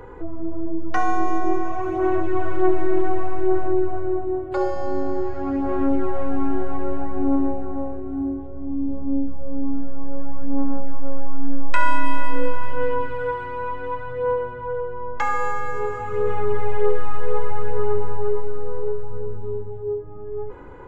late bells
Hopefully these bells will protect us during the night.
Made with Grain Science app, edited with WavePad.